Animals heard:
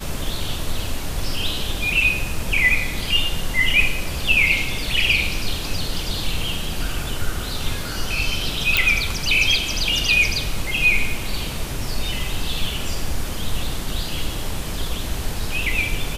American Crow, American Robin, Ovenbird, Red-eyed Vireo